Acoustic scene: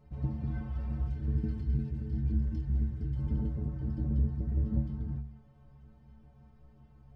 residential area